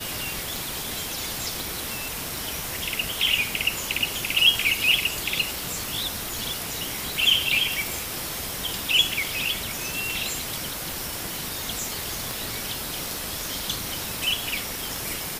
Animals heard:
Blue-naped Mousebird, Common Bulbul, Yellow-breasted Apalis